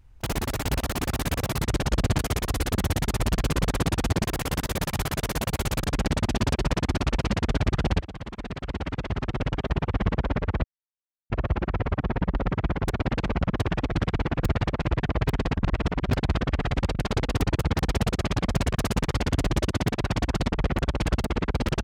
Made with modular synth